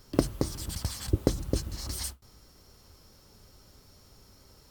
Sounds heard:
writing, domestic sounds and home sounds